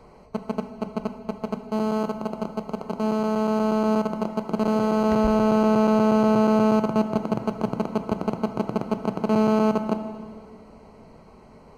Telephone interference 01
celular, telephone